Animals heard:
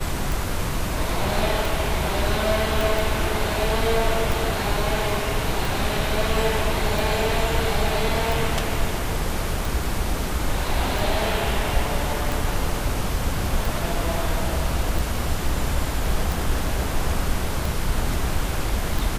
Golden-crowned Kinglet